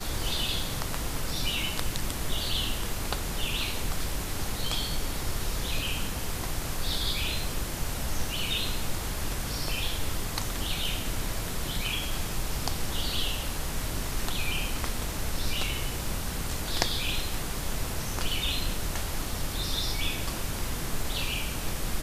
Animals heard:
Red-eyed Vireo